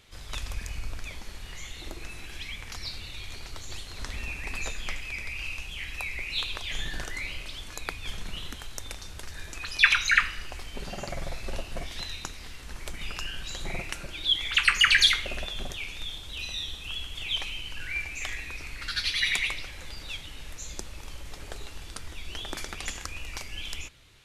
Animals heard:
Chinese Hwamei, Hawaii Amakihi, Iiwi, Omao